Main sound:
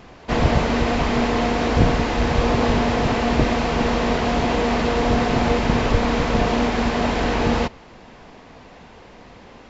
fan